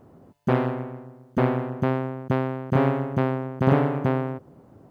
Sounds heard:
keyboard (musical), musical instrument, music